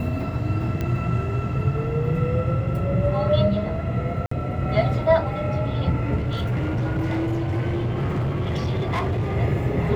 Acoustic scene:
subway